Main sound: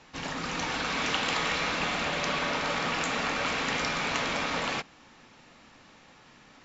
pump